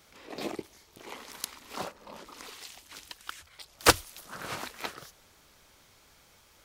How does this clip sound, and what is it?
ZAPPA FANGO
rare sound of digging in the mud
hoe, farmers, digging, mud, muddy